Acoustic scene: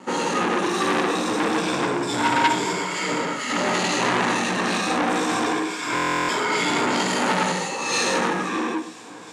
cafe